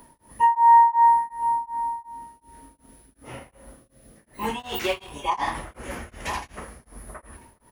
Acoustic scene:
elevator